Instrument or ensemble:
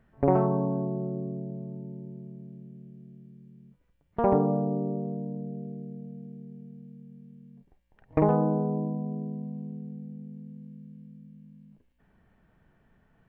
electric guitar